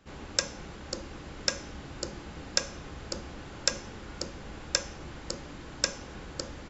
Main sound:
valve